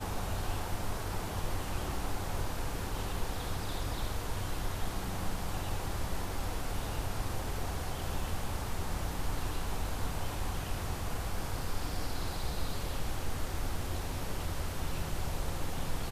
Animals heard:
Ovenbird, Pine Warbler, Red-eyed Vireo